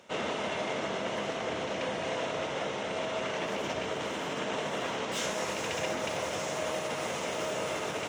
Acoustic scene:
subway